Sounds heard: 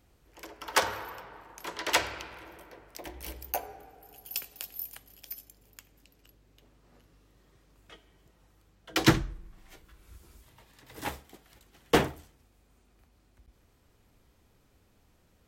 door open close, keychain